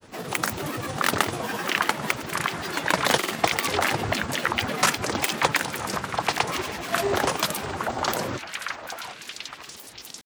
Rain2 FS
Short urban field-recording in Raval district of Barcelona at 11pm on a rainy evening. Recorded with an IPhone from a first floor balcony. Rain drops and people in the background.